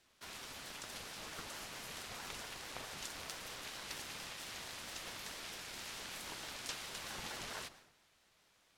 hailstorm 3min
light hail storm in fort collins colorado